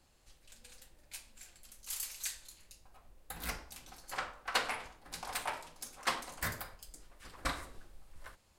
Unlock open close apartment door from hallway louder
Unlocking, opening and closing the door to a student apartment from the hallway. Bournemouth, UK
This is a bit louder than the other one.
close, hallway, open